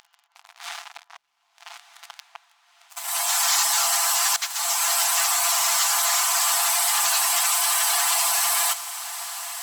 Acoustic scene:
restroom